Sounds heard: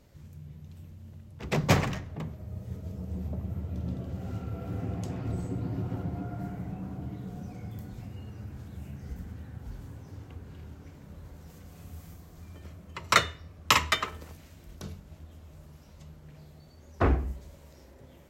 cutlery dishes, wardrobe drawer open close, window open close